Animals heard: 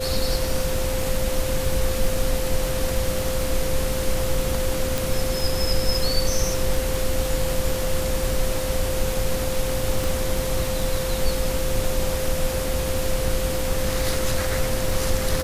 Black-throated Blue Warbler, Black-throated Green Warbler, Yellow-rumped Warbler